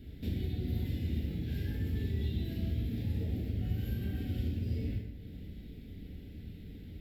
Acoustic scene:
crowded indoor